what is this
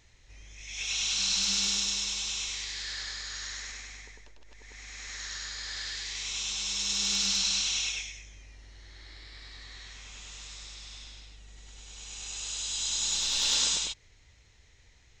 snake-like sound obtained by whistling close to a micro.
beatbox, snake, whistle